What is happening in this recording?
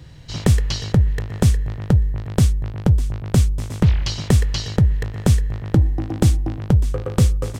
Sicily House Extra
Sicily House Beats is my new loop pack Featuring House-Like beats and bass. A nice Four on the Floor dance party style. Thanks! ENJOY!
chilled-house, house, bassy, dance, italy, 125bpm, four-on-the-floor, beat